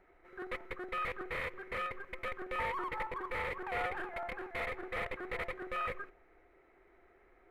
Screechy, metallic sound made on an Alesis micron.